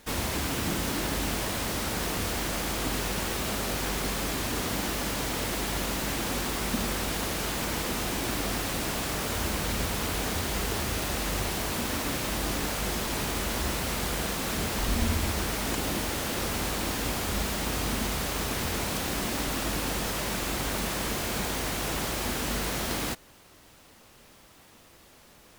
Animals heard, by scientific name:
Myrmeleotettix maculatus